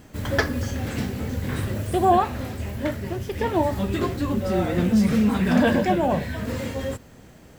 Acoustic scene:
restaurant